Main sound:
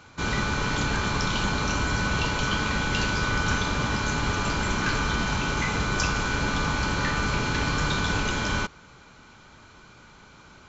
pump